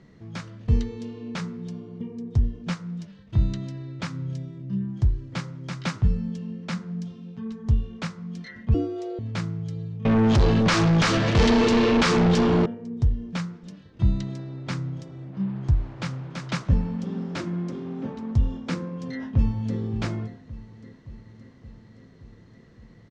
Happy Commercial Music
beat, feelgood, cheerful, rhythmic, music, acoustic-guitar, bright, happy, groovy, garbage, loop, guitar, playful, loops, drum-loop, beats